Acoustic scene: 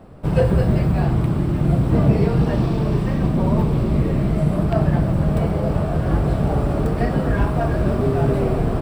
subway